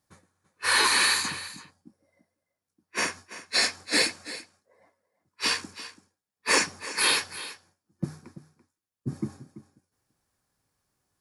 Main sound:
sniff